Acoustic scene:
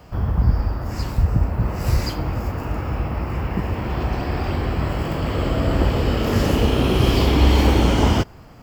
street